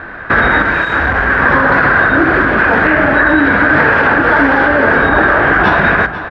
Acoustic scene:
subway station